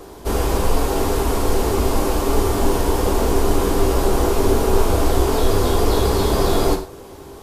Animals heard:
Ovenbird